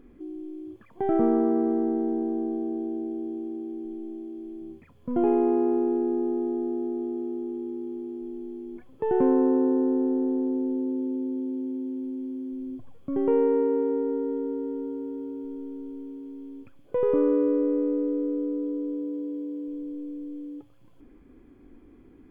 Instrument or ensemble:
electric guitar